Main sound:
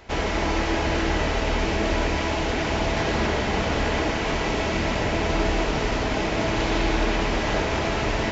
fan